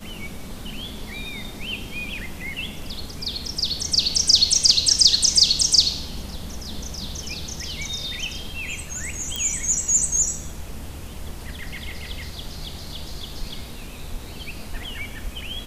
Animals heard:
American Robin, Black-and-white Warbler, Black-capped Chickadee, Black-throated Blue Warbler, Ovenbird, Rose-breasted Grosbeak, Wood Thrush